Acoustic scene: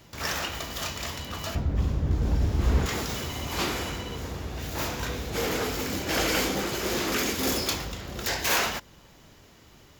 residential area